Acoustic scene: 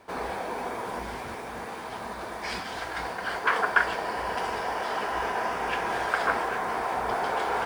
street